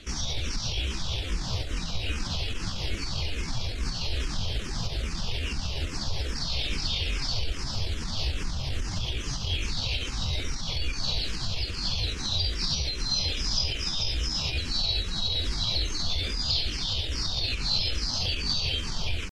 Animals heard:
Black-and-white Warbler, Eastern Wood pewee, Ovenbird, Red-eyed Vireo, Winter Wren